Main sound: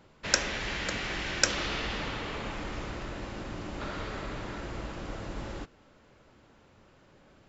valve